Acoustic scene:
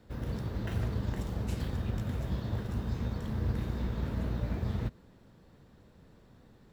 residential area